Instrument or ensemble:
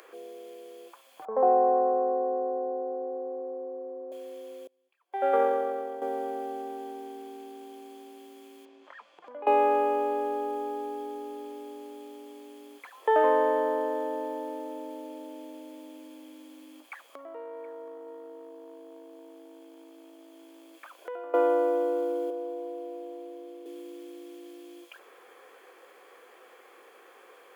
electric guitar